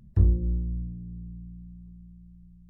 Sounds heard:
bowed string instrument, musical instrument, music